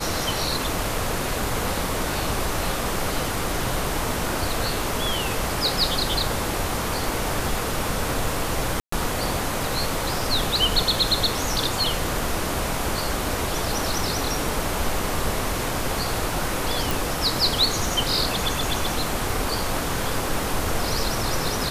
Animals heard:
Fox Sparrow, MacGillivray's Warbler